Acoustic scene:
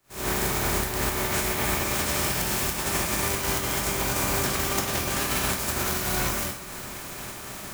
car